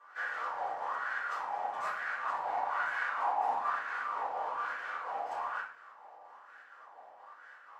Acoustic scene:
residential area